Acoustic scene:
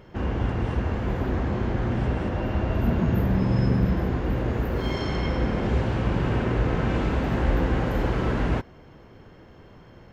subway station